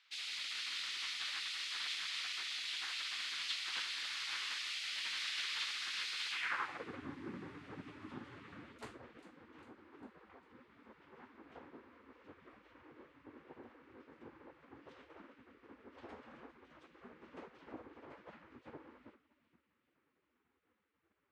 tambour passenger wagon 20130329 4
Sound in the tambour of passenger wagon.
Recorded: 29-03-2013.